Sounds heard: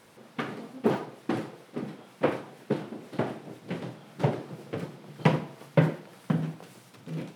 walk and footsteps